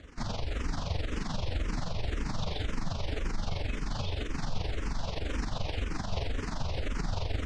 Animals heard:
Red-eyed Vireo